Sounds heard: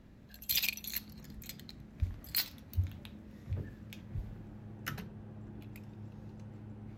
keychain